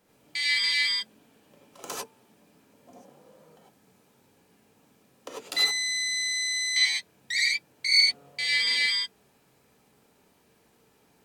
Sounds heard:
car, motor vehicle (road), vehicle